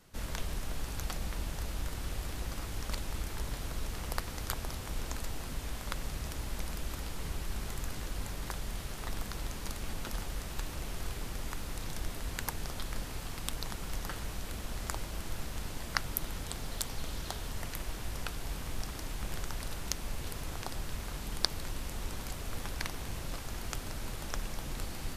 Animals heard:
Ovenbird